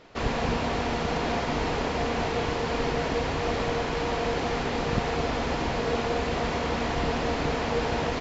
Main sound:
fan